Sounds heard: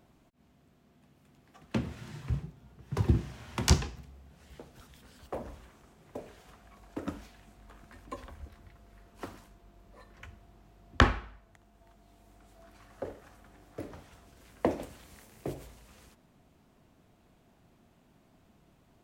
footsteps, wardrobe drawer open close